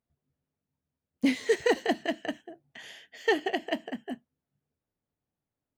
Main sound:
laughter